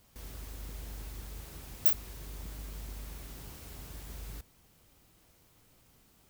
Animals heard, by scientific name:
Poecilimon zimmeri